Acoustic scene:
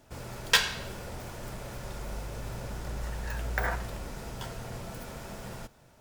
restaurant